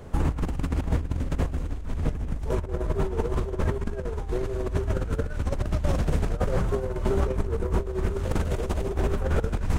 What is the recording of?
eminonu-iskele
This is recorded in Eminonu, Istanbul, and has the sounds near the area where people board the boats.
eminonu, istanbul